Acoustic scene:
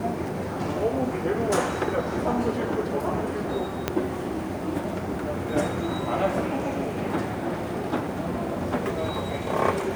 subway station